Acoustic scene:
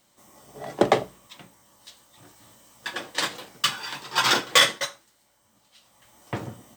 kitchen